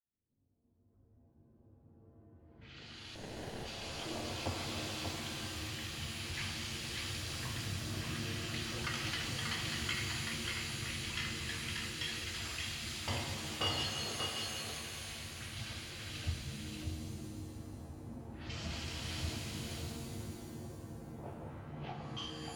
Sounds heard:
cutlery dishes, light switch, running water